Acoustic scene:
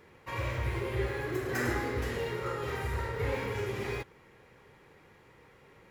crowded indoor